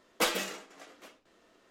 aluminum cans rattled in a metal pot
cans, aluminum